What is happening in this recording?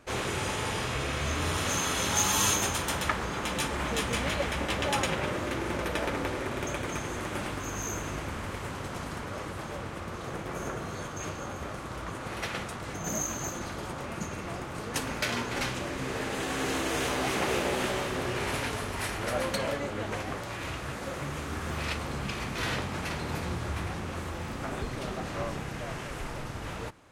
street old city wood sidewalk traffic mopeds slight echo cafe voices Marseille, France MS
city, France, Marseille, mopeds, old, sidewalk, street, traffic, wood